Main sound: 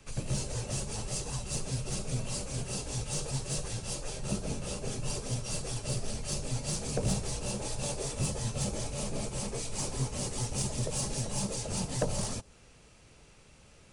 hammer